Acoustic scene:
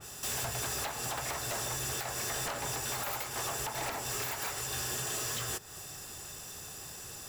kitchen